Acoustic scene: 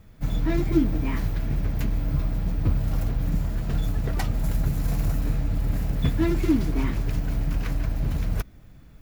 bus